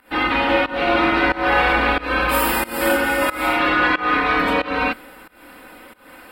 Cathedral bells -binaural, 3 minutes
Binaural* recording of Cathedral bells repeating over and over (not looped). Towards the end of the file the bells are heard from a distance (the recording continued while walking away).
Recording Notes:
1. Recorded in the field using Soundman Okm II binaural microphones with the H1 Zoom recorder. Sunday 87/2/2015 mid afternoon.
2.The recording has been left unedited to allow the greatest amount of creative reworking.
3. Recordings are as long as possible for video usage (it's easier to shorten a sound than to expand it).
4. Volume in these series will be left unaltered to allow easier mixing as far as possible. You won't have distant birdsong louder than a closeup door slam.
Any concerns, send me a message.
*Binaural is a recording method that allows surround sound over stereo headphones but over speakers can add depth when mixed with other sounds.
360, 3d, 3d-sound, ambience, bells, binaural, cathedral, city, field-recording, wedding-bells